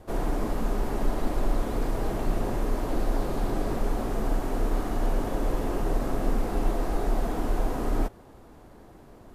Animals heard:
Common Yellowthroat